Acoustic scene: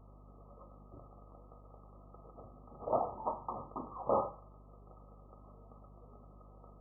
kitchen